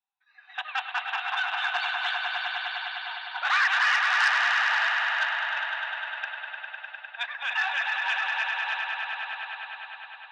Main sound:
laughter